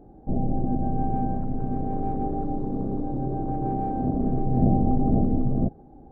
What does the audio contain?
sinusmorph1-90bpm
High an low pads and drones mixed in a nice texture.Ambient texture. 90 bpm 4/4. Duration: 5 bars.
ambient, textures, drone, pad, synth, envirement